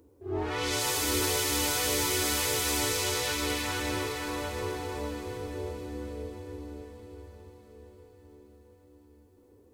roland sweep
simple sweep created from old analogue synthesizer
sweep, pad